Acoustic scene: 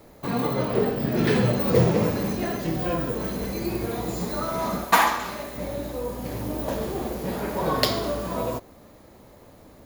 cafe